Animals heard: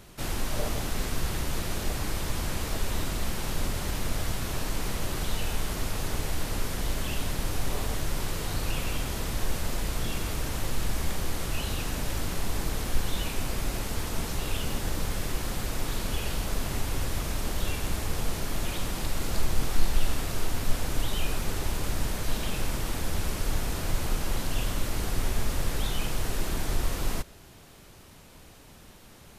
Red-eyed Vireo